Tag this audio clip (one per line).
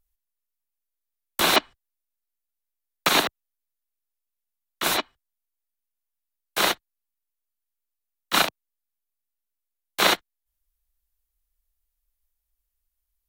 channel
static
change
tv
blips